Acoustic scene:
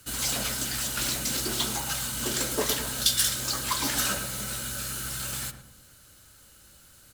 kitchen